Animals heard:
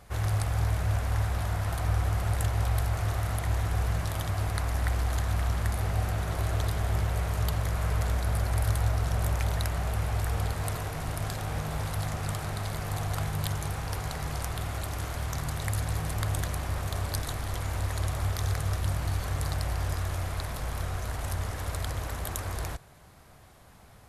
Black-capped Chickadee